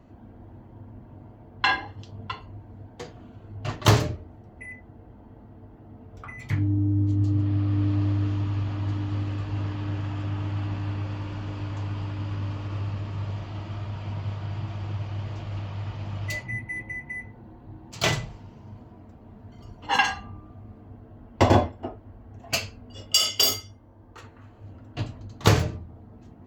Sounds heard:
cutlery dishes, microwave